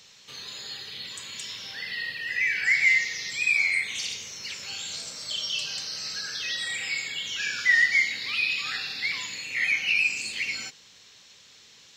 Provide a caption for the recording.
Woodland dawn chorus Stereo
Bird song in Royden Park on the Wirral Peninsular UK. Recorded with a pair of Rode NT5s mounted on an Olson Wing Array clone into an ancient Tascam HD-P2. Best with headphones.
birdsong, nature